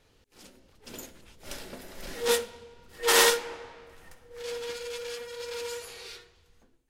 Metal squeaking chair
The sound of a metal chair/ short steps screeching around the ground. I leaned my weight on it and pushed down and forwards to get a good loud friction sound as the metal wheels scraped against concrete.